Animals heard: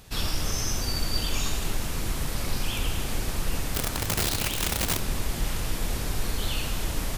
Black-throated Green Warbler, Red-eyed Vireo